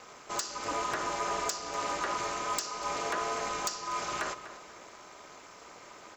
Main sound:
valve